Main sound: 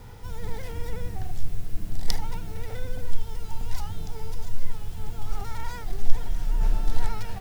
mosquito